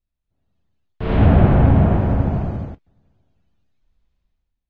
Mysterious Scary Moment
This special sound I created while using "RICHERlandTV's" sound and I normalized a small part of the very end then faded in and out. I hope you guys enjoy.
Here is the link to the orignal:
Alien, Changed, Creepy, Edit, Fade-In, Fade-Out, Horror, Mysterious, Normalized, RICHERlandTV, Scary, Science-Fiction, Sci-Fi, Spooky, Strange